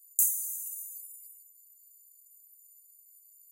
just a ride cymbal